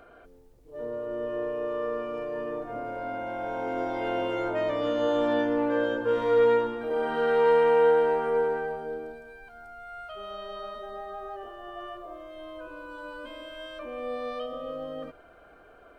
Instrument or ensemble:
wind octet